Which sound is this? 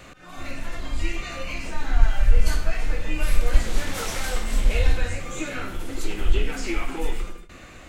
02TOMA 1 Tunel Calle 9 con 10 MAQUINAS Transmisión de tv Jorge Díaz
Sonido de máquinas, televisor de fondo. Trabajo realizado por el proyecto SIAS. Este trabajo se realizó con los estudiantes de Maestría en arte sonoro durante el módulo Paisaje sonoro.
Los registros sonoros fueron registrados por Jorge Díaz, Freddy guerra, Camilo Castiblanco y Lil Letona.
Mayo de 2019
objetos-sonoros, soundobject, paisaje-sonoro, soundscape